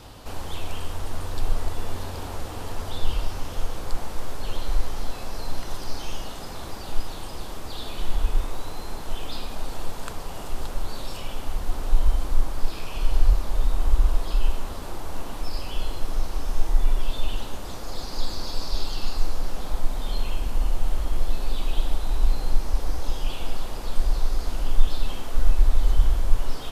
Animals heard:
Black-and-white Warbler, Black-throated Blue Warbler, Eastern Wood pewee, Ovenbird, Pine Warbler, Red-eyed Vireo